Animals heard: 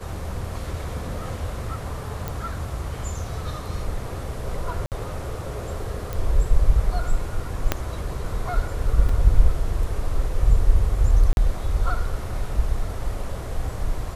American Crow, Black-capped Chickadee, Canada Goose